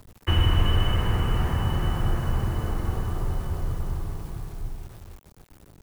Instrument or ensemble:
grand piano